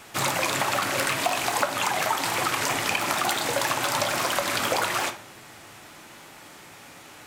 Recorded using Zoom MS configured microphone, tracks have been panned accordingly before uploading on to the web.
It was crowded that afternoon and the weather wasn't that great. Had a bit of thunderstorm and rain after the field recording session.
This sound of streaming water is not artificial, it was taken by the river where water streams down and hits the rock.